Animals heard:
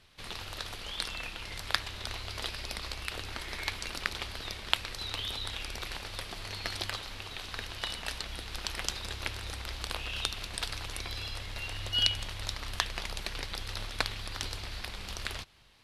Apapane, Iiwi, Omao